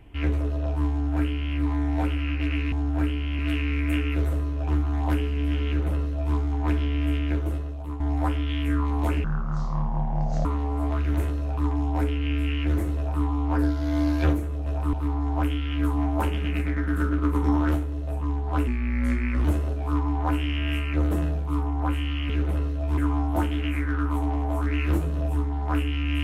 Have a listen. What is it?
Didgeridoo and shaker - D key
Playing a didgeridoo in D and other instruments at the same time.
And for more awesome sounds, do please check out my sound libraries.
didgeridoo, australia, shaker, didjeridu, tribal